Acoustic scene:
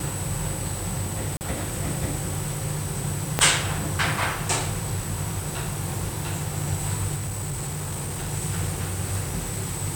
elevator